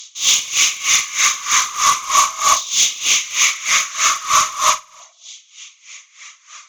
This sample is part of the "Space Drone 2" sample pack. 5 minutes of pure ambient space drone. A darker variation on the same theme as the other samples in this pack.